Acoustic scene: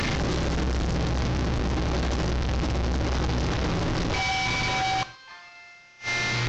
elevator